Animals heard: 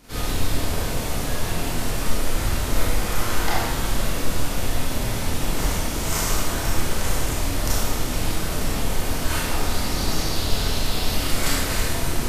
Northern Waterthrush